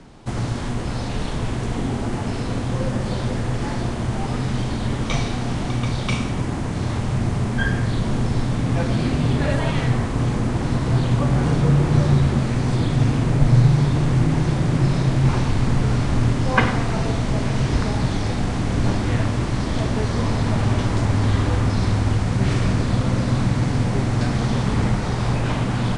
backyard day light people activity distant traffic Verdun, Montreal, Canada
Canada, backyard, people